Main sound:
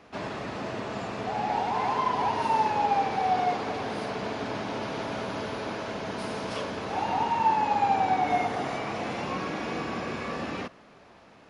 siren